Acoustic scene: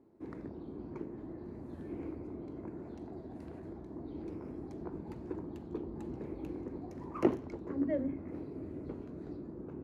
park